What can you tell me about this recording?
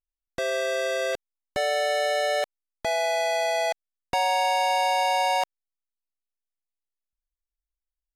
Race Start 8Bit
Simple progression of 4 chords to warm up.
I imagine this song before a race starts.
I'll love to hear you about.
warming, car, funny, start, warm, 8bit, heating, engine, simple, up, race, match, hype